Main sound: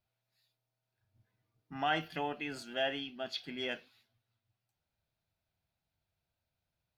throat clearing